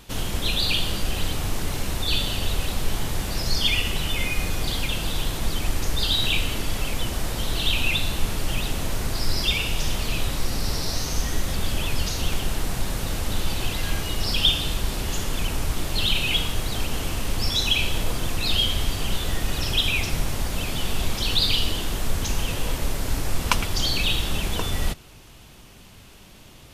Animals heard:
Black-throated Blue Warbler, Red-eyed Vireo, Wood Thrush